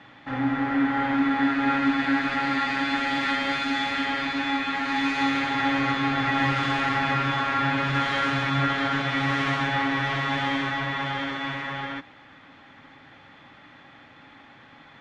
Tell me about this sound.
spooky dark pad
dark choir pad spooky
choir, dark, pad, spooky